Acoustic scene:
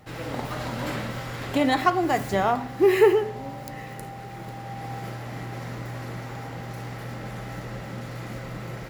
cafe